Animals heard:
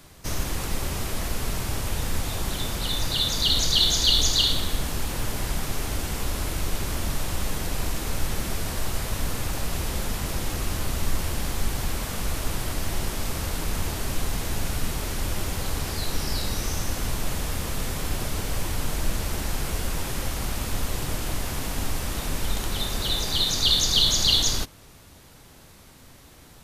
Black-throated Blue Warbler, Ovenbird